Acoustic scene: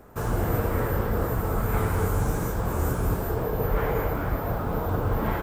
elevator